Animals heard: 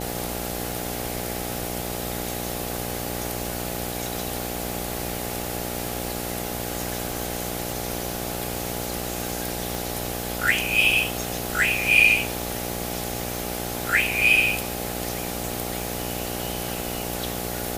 Slate-colored Boubou